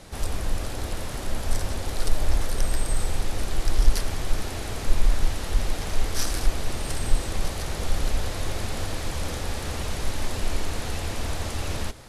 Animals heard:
American Robin